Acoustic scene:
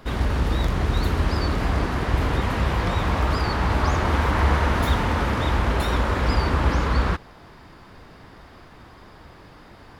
park